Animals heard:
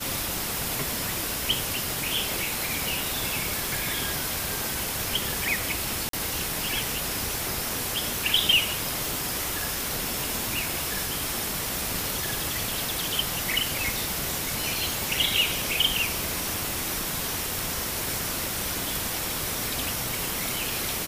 Common Bulbul